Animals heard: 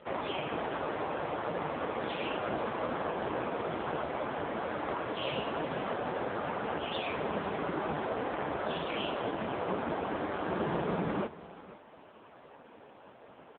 Black-capped Chickadee, Red-eyed Vireo